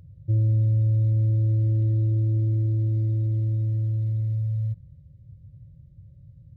Dist Chr A oct
A (5th) string open, and the D (4th) string 7th fret. Down strum.
chords, distorted, distorted-guitar, distortion, guitar, guitar-chords, rhythm, rhythm-guitar